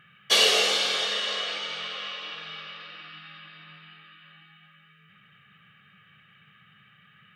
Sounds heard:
crash cymbal, cymbal, percussion, musical instrument, music